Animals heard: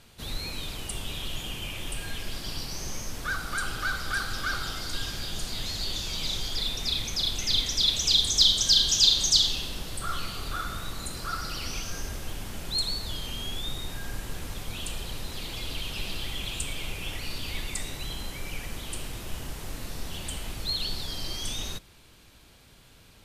American Crow, Black-throated Blue Warbler, Blue Jay, Eastern Wood pewee, Ovenbird, Red-eyed Vireo, Rose-breasted Grosbeak, Veery